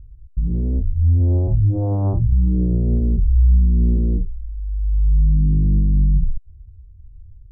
A deep dark bass slide.